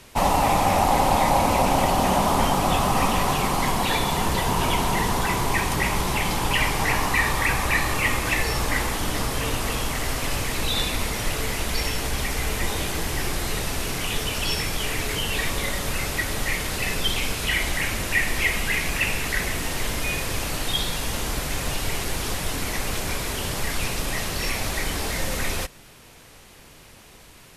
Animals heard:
Yellow-whiskered Greenbul